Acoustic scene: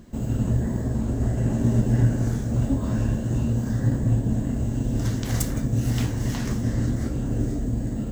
elevator